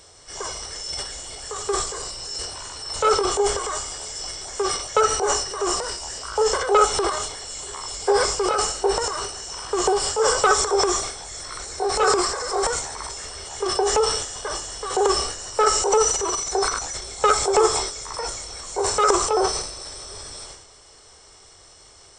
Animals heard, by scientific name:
Boana faber, Phyllomedusa distincta